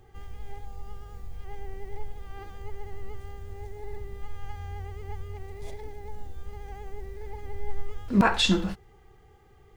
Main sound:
mosquito